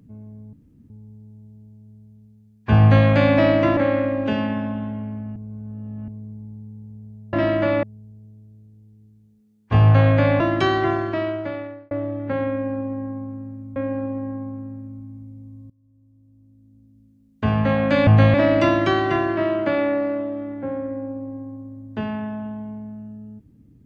Melancholic piano music for a variety of projects.
Created by using a synthesizer and recorded with a Zoom H5. Edited with audacity.